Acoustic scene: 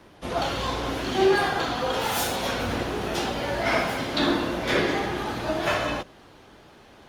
restaurant